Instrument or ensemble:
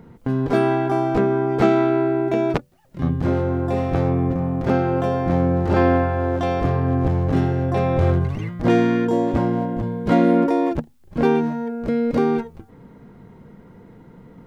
acoustic guitar